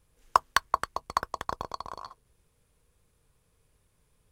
This is a lotto ball sound. Recorded with a plastic marble and a wine cup, muting the cup resonance with the hand. Neumann U 87.
ball, bola, bonoloto, loteria, lotto, ping, pong